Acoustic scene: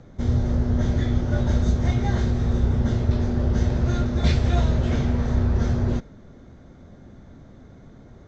bus